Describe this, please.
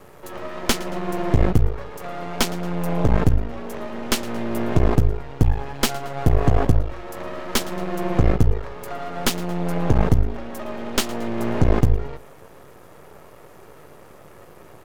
Feel the Beat (Loop)
Want an idea to start with? Try this beat.
electronic, beat, loop